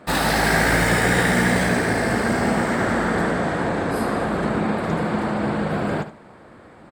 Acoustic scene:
street